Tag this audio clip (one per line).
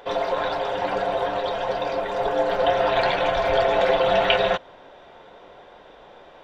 glug
drain
submerged
bubbles
bubble
hydrophone
underwater
gurgle
liquid
water
bubbling